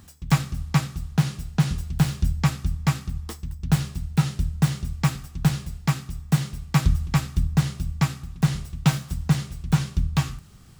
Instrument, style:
drum kit, punk